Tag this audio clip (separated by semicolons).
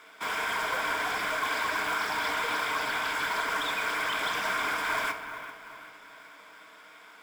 field-recording; nature; stream; water